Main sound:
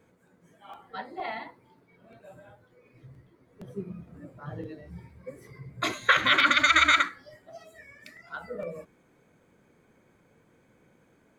laughter